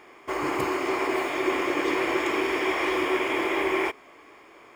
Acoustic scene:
car